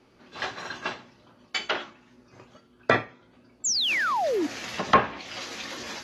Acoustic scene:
kitchen